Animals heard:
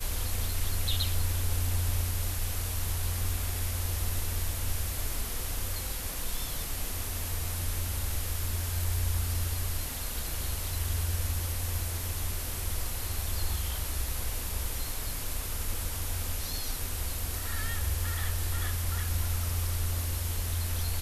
Erckel's Francolin, Eurasian Skylark, Hawaii Amakihi